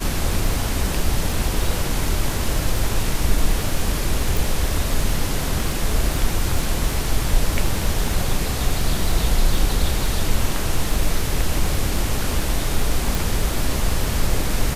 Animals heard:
Ovenbird